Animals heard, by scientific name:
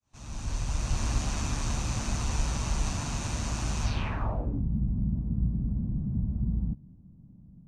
Neotibicen superbus